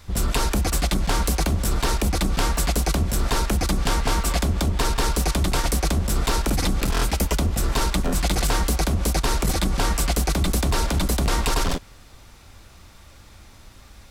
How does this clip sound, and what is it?
processed acidized loop
dnb, idm, processed